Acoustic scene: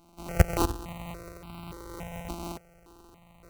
restaurant